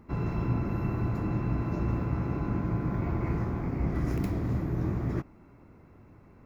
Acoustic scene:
subway